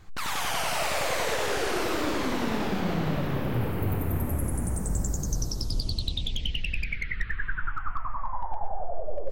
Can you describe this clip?
Energy Release
I made this sound in Ableton Live 9. You can make it whatever you like. Right now it sounds like a big energy weapon powering down.
fire, decompress, energy, weapon, gun, shoot, release, cooldown